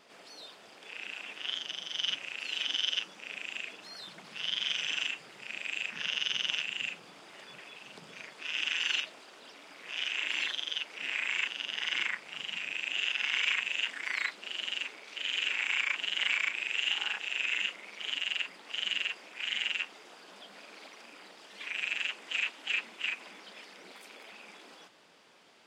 Mid-day ambiance near a stream at Povoa e Meadas (Castelo de Vide, Alentejo, Portugal), with frogs, birds and crickets. Audiotechnica BP4025, Shure FP24 preamp, PCM-M10 recorder.
stream, mediterranean-forest, field-recording, frogs, Alentejo, ambiance, spring, Portugal, river, water, croacking